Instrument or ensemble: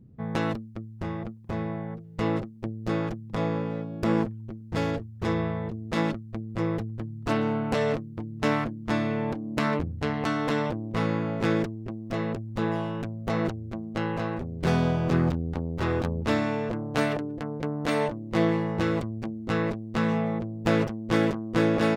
acoustic guitar